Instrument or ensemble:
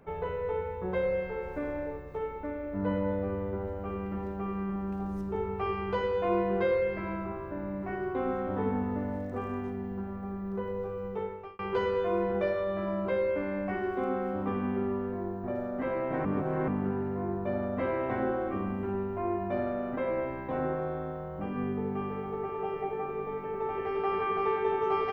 solo piano